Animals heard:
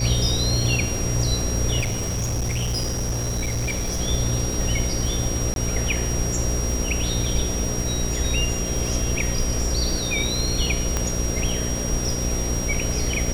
Eastern Wood-Pewee, Gray Catbird